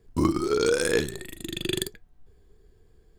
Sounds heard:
burping and eructation